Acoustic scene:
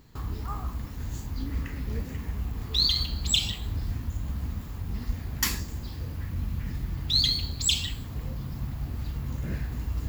park